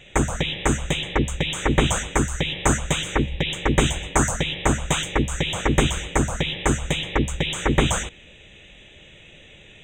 A simple loop @ 120 bpm created using sounds from this pack by copyc4t.
Cut out small interesting portions of copyc4t's sounds in Audacity, applied a low cut filter to remove anything below 100Hz and, in some cases, a fade-out.
These tiny sounds were then loaded into ReDrum in Reason and created a simple pattern (only 3 sounds). Some of the sounds were sent through effects: Digital Reverb, Scream4Distortion bitcrusher, Aligator sequenced filter.
All the sounds used for this loop came from this sample by copyc4at